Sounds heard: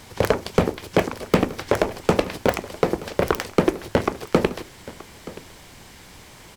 run